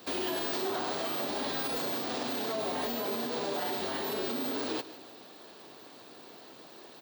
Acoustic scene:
cafe